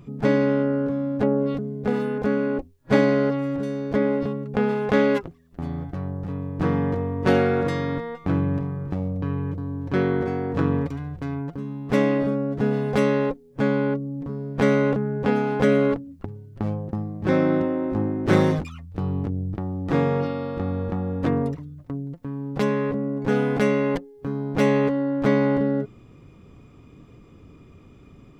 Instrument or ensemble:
acoustic guitar